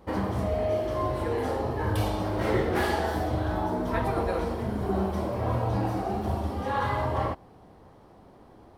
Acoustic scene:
crowded indoor